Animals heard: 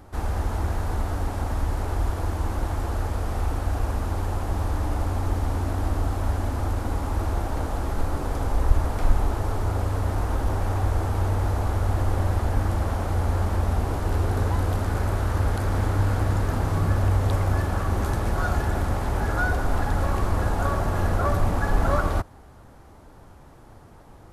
Canada Goose